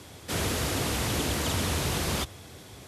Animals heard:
Warbling White-eye